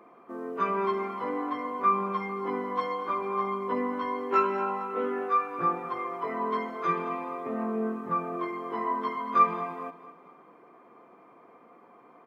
Piano Easy 1
Easy loop piano. Cuted for Loop.
Made by synth.
easy, loop, piano, soft